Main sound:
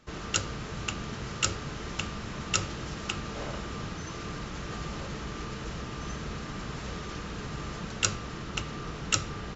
valve